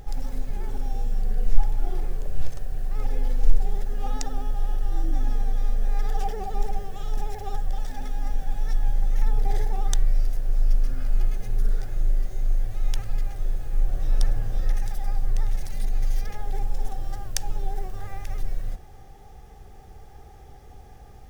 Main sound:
mosquito